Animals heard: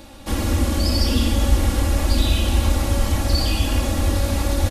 Red-eyed Vireo